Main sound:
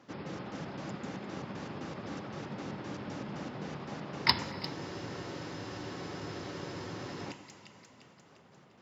valve